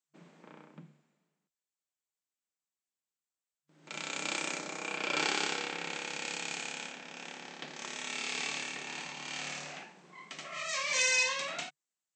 Creaking Door.
If you enjoyed the sound, please STAR, COMMENT, SPREAD THE WORD!🗣 It really helps!